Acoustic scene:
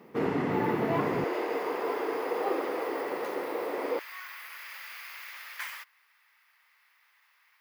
subway station